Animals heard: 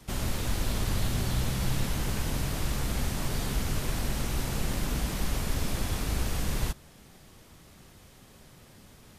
Ovenbird